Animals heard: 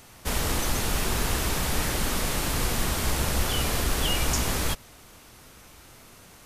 American Robin, Black-throated Gray Warbler, Brown-headed Cowbird